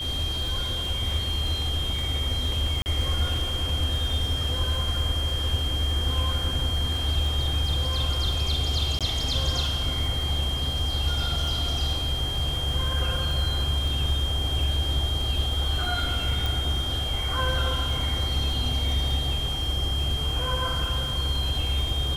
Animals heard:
Black-capped Chickadee, Canada Goose, Ovenbird, Red-eyed Vireo